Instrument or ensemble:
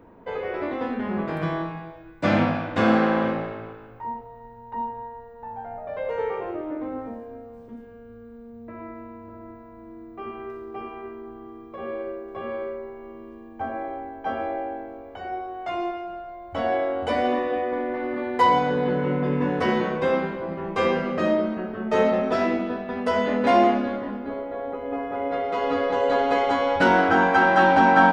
solo piano